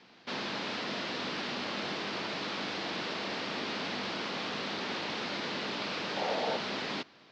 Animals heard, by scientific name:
Chorthippus mollis